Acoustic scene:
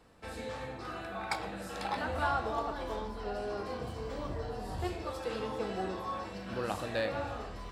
cafe